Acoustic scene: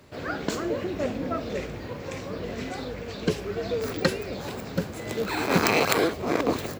park